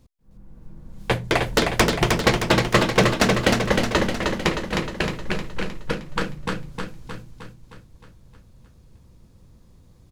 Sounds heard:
run